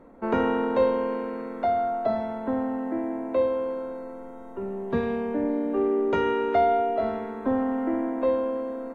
Chasing Clouds
It's been a while since I uploaded a track here. I decided to share a new piano piece with you that I have quickly composed in summer. I am curious to know how can my work be implemented in yours and what purpose it will serve!
Anime, Bamboo, Composition, Dainius, Danny, Hope, Instrument, Instrumental, Leading, Melancholy, Mood, Narrative, Ost, Piano, Positive, Soundtrack, Touching, Vitkevicius